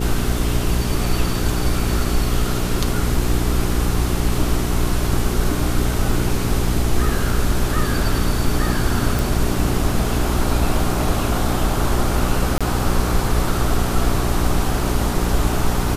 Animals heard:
American Crow, Dark-eyed Junco